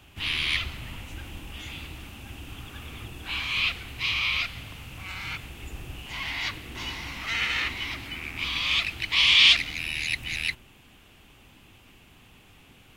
Birds and Insects near Dam - Cathedral Ranges
Birds and insects near a dam on a farm in the Cathedral Ranges, Victoria, Australia.
Apologies for some slight handling noise.
Recorded on an H2N, MS and XY.
recording, insects, bush